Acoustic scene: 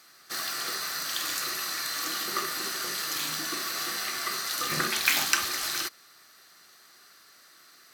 restroom